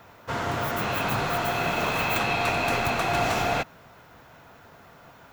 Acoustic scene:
subway